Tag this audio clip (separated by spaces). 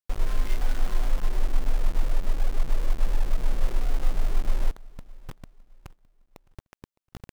fiction odd oddball out peculier science scifi space strange weird whacked